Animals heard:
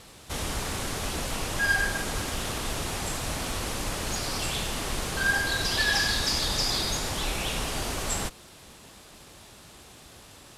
Blue Jay, Ovenbird, Red-eyed Vireo